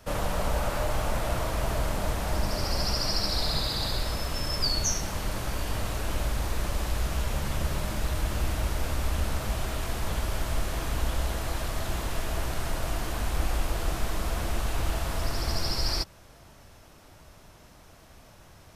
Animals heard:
Black-throated Green Warbler, Pine Warbler